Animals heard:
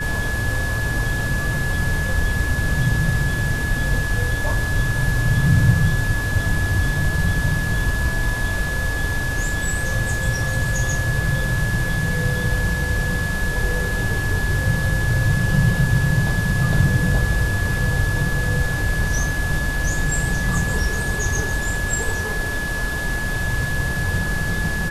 Chestnut-capped Brushfinch